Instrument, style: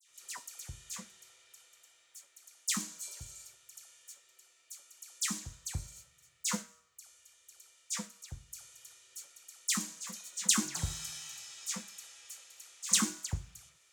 drum kit, rock